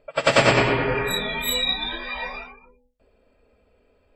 Guitar stuttering and sliding